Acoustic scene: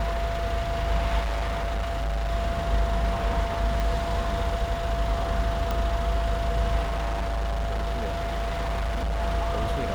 street